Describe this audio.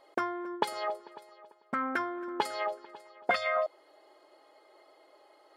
guitar, bass, loops